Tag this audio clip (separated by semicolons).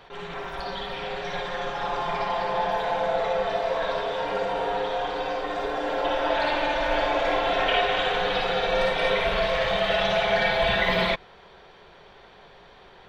drain; submerged; water